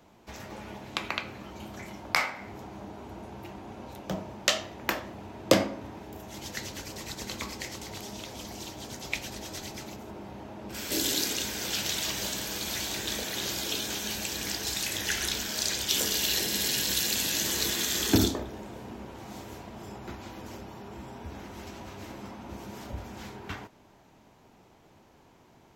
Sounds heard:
running water, toilet flushing